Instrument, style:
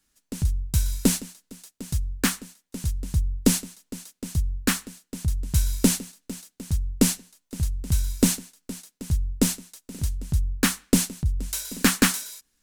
drum kit, funk